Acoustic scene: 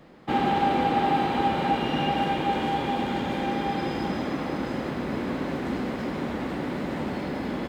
subway station